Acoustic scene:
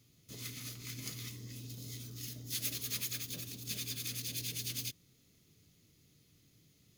kitchen